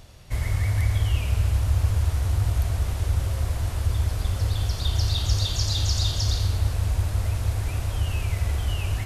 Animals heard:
Northern Cardinal, Ovenbird